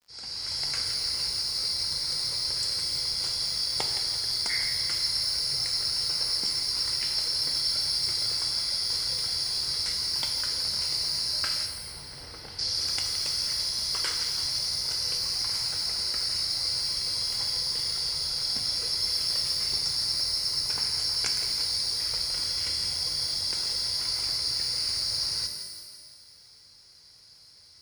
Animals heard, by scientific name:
Pithecopus azureus